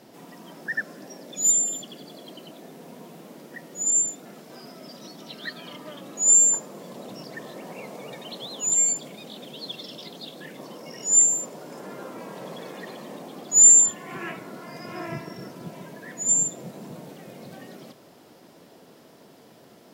high pitched (7 Khz) call of a bird species unknown to me. Recorded inside the scrub that surrounds a temporary pond in Doñana National Park. Bee-eaters, flies, and wind on shrubs in BG, / sonido agudisimo de una especie de pájaro que no conozco, grabado dentro del matorral que rodea a una laguna temporal, Doñana